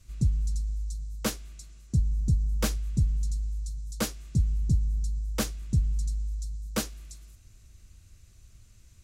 Conscience Pilot Drumloop
Made on FL studio 11
Written and Produced by: Nolyaw
Sample from "Conscience Pilot" link below
Tempo: 87bpm
If you do use these samples, just remember to give me a shout out.
1love_NLW
music, original, recording